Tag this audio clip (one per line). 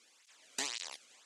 aliens
beat
car
computer
explosion
fart
flatulation
flatulence
frog
frogs
gas
laser
nascar
noise
poot
race
ship
snore
space
weird